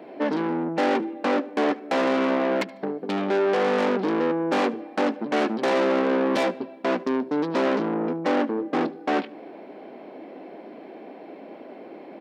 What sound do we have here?
House Guitar Loop 3
Funky guitar loop